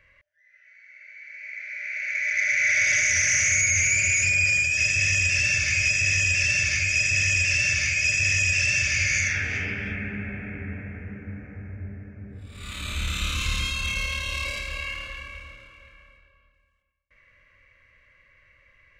Jump-Scare 3
Remix of sound effects to provide a jump scare for a Halloween prop
loud, animatronic, jump-scare, prop, scream